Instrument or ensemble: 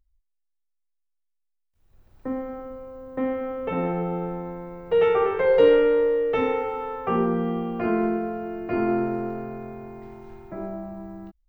solo piano